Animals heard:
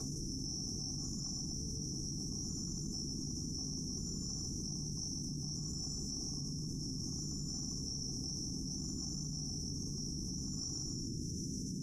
Undulated Tinamou